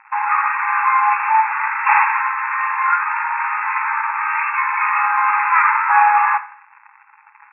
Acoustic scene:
cafe